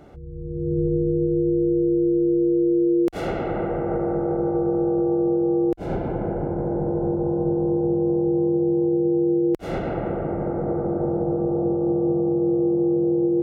Feedback Reverb
RV7000 Advanced Reverb's feedback.
noise, feedback, digital, reverb